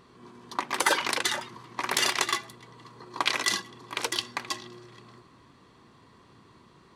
Refrigarator ice machine on metal cup
cold, refrigarator, freezer, kitchen, frozen, fridge, door, refrigerator, water, ice, metal, cup, crack